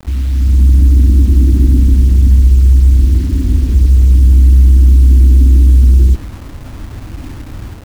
Peaceful Air Plane
This is a field recording of an air plane, slightly denoised from birds sounds. Stereo field is also processed.
Recorded in Moscow region, Russia with DPA 4060, Telinga dish, Sound Devices MixPre-D and Sony PCM D100